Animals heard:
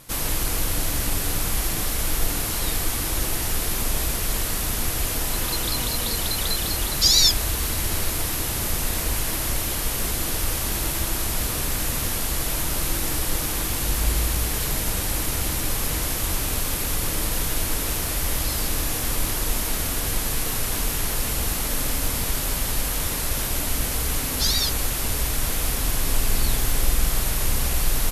Hawaii Amakihi